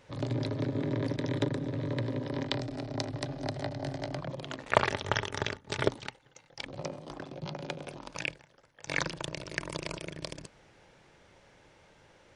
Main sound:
drip